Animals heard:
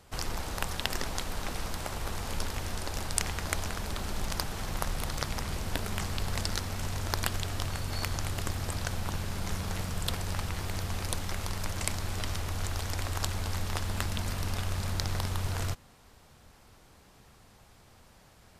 Black-throated Green Warbler